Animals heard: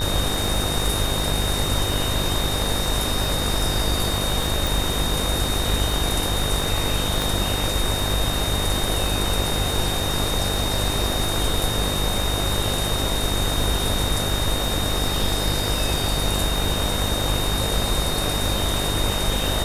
Orange-crowned Warbler